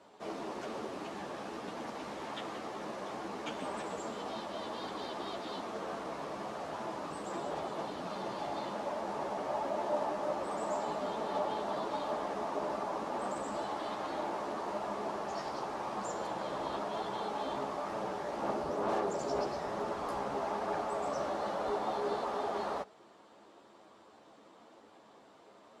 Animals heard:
Black-capped Chickadee, unidentified bird